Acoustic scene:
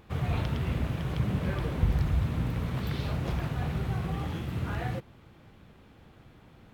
residential area